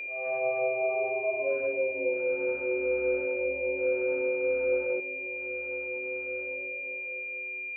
Dark Plasma
A sample of ceramic bowl played through Grain sample manipulator